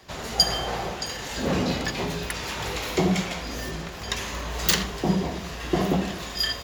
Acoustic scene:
restaurant